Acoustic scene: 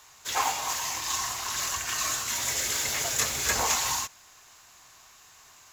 kitchen